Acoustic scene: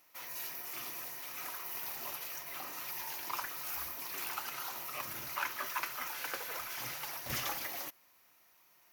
kitchen